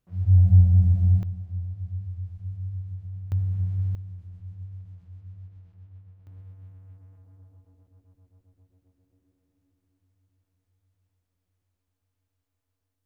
giant dog I
The original source of this sound is a record of a dog bark, transposed and heavily processed. A bit of crossover distortion gave it a "synthetic feeling". The sound was recorded with a Tascam DR100 and the processing was done with Audacity.